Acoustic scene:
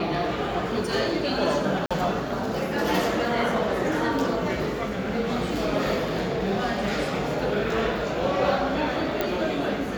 crowded indoor